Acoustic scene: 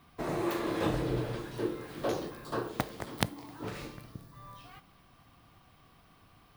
elevator